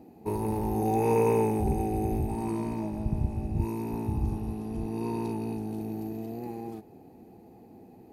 LEE RdR CT TI01 rrgrgrgrrrrrgrr
Sound collected in Leeuwarden as part of the Genetic Choir's Loop-Copy-Mutate project.